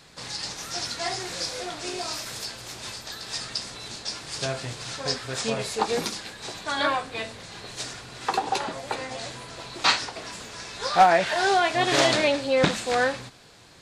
Buying a mood ring and some clay in the gift store recorded at Busch Wildlife Sanctuary with Olympus DS-40.
ambient, cash, field-recording, nature, register, store